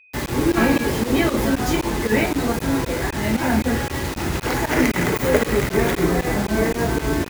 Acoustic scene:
cafe